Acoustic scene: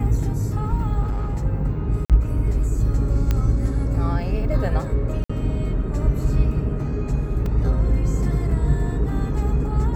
car